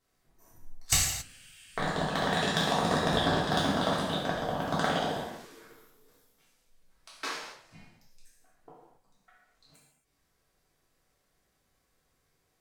Taking a hits from the bong. Recorded with Neumann KMR 81 + Nagra Ares BB+ at 15cm.